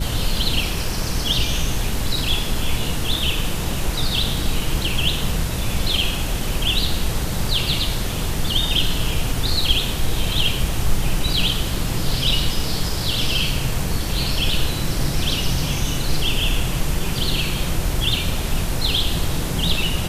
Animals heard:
Black-throated Blue Warbler, Ovenbird, Red-eyed Vireo